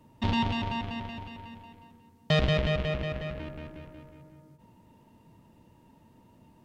Roland SH-101 through Roland Spring Reverb